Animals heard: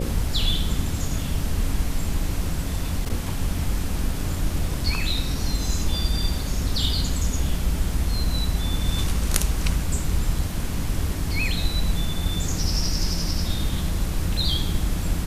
Black-capped Chickadee, Black-throated Green Warbler, Blue-headed Vireo